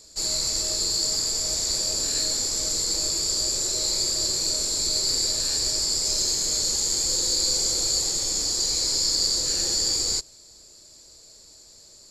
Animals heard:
Tawny-bellied Screech-Owl